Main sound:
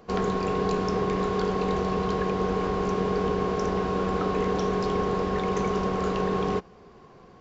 pump